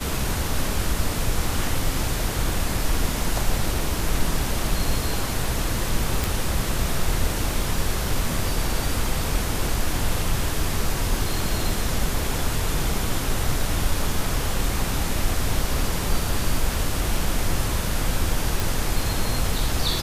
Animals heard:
Black-throated Green Warbler, Ovenbird